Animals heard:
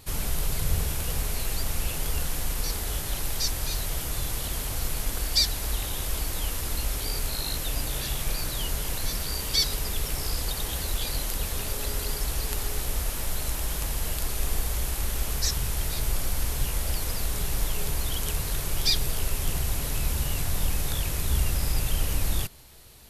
Eurasian Skylark, Hawaii Amakihi